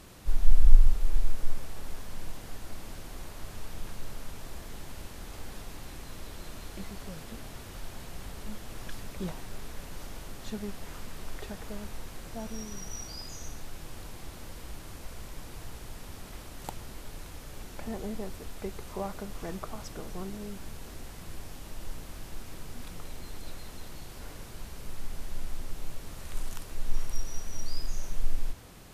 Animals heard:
Black-throated Green Warbler, Yellow-rumped Warbler